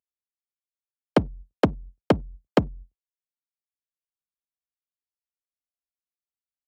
Kick Loop 1
A medium length dance kick drum loop with a quick attack and little noise or distortion.
Dark, Drum, Bass, Tech-House, Thud, Tech, Thick, Drums, Dance, Shrap, Kick, Big-Room, Quick, Big, Drum-Loop, Heavy, 4x4, Loop, House, Bass-Heavy, Bass-Drum, EDM, Kick-Drum, Techno, Deep